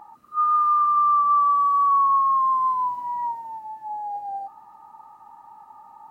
Whistling sound of cat falling from a plane.